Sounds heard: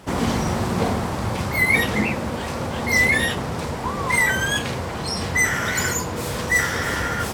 bird, wild animals, animal